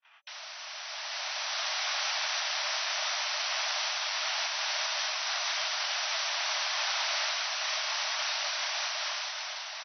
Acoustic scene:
subway